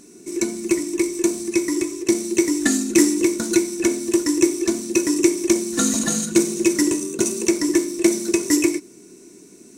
Playing an african kalimba, or mbira from Tanzania by picking pieces of steal stripes, fixed on a wooden box. Vivanco EM34 Marantz PMD 671.
mbira, kalimba, percussion, rhythm, africa